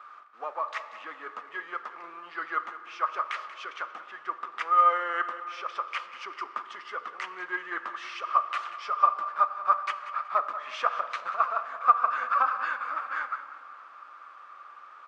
Strange vocal beat. Hope there is something usable in there.. - all done with my vocals, no processing.